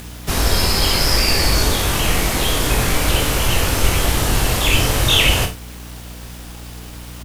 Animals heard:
American Robin, Orange-crowned Warbler, Western Tanager